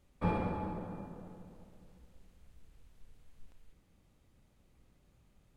Clang (mod)
I combined and modified editor_adp's "Clang 2" and "Clang 4" into something more impactful.
clang, hit, impact, reverb, steel